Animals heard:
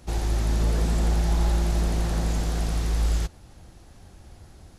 unidentified bird